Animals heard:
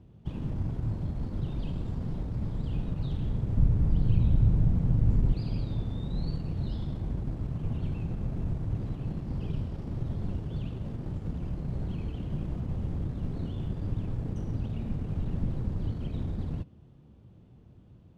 Black-throated Blue Warbler, Eastern Wood pewee, Red-eyed Vireo